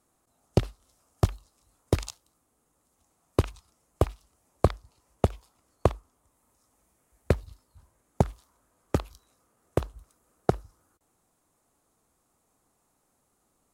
Stone Strike/Hit
hit, impact, strike, stone